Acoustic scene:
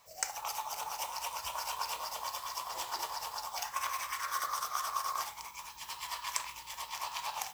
restroom